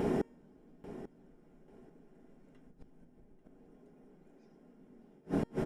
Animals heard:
Hawaii Amakihi